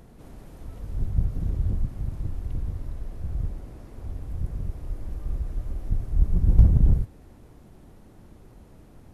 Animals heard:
Canada Goose